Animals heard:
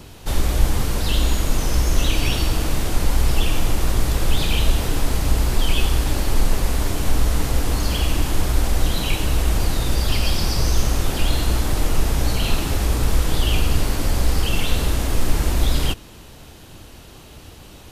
Black-throated Blue Warbler, Brown Creeper, Red-eyed Vireo